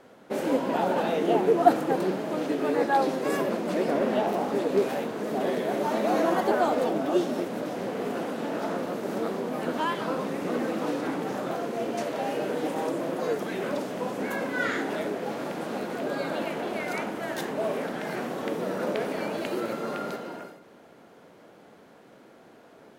Lively street ambiance in downtown Seville, people talking in Spanish. Soundman OKM mics into Sony PCM M10